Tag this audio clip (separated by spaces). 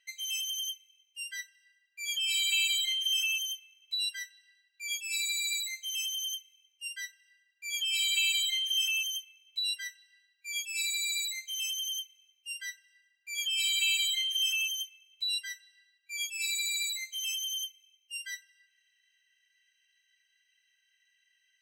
birds cartoon-sfx electric electronic for-animation